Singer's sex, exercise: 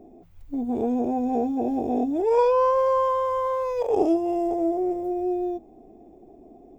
male, long tones